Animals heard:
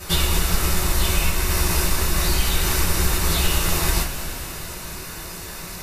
Red-eyed Vireo